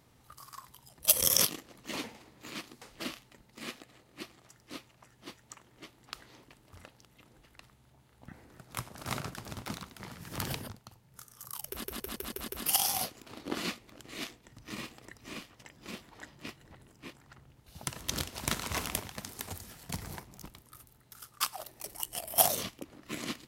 Eating chips, munching, smacking, bag rustle
Eating chips and making typical sounds (munching, swallowing, bag rustle)
Recorded with a Zoom H1 (internal mics)
chips, eat, food, mouth, munch, rustle, swallow